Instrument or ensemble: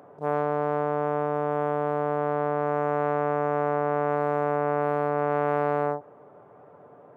trombone